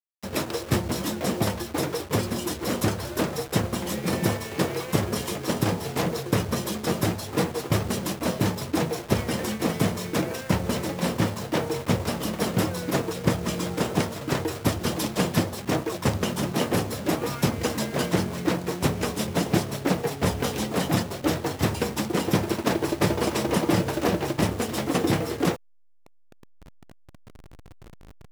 drum circle Tamtams5 Montreal, Canada
Canada, circle, drum, Montreal, Tamtams